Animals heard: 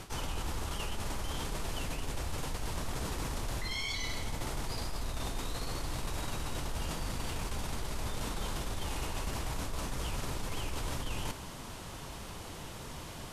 Black-throated Blue Warbler, Blue Jay, Eastern Wood pewee, Scarlet Tanager, Veery, White-throated Sparrow